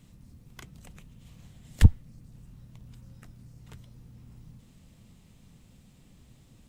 a playing card being drawn near mic